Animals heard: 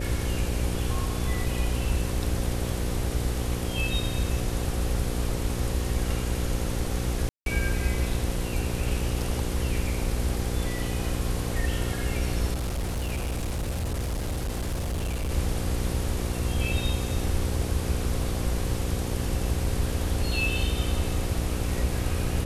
American Robin, Canada Goose, Wood Thrush